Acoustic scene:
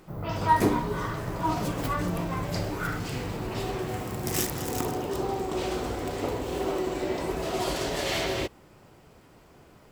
elevator